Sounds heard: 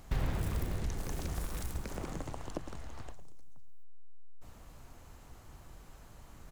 explosion